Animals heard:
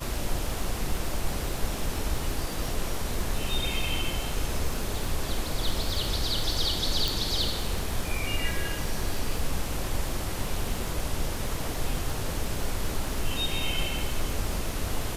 Ovenbird, Wood Thrush